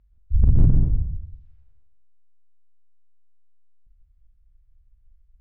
White noise soundeffect from my Wooshes Pack. Useful for motion graphic animations.